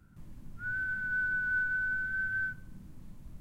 Whistle 1 Medium
Whistle average pitch
average, pitch, Whistle